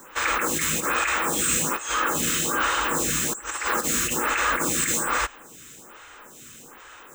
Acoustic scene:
park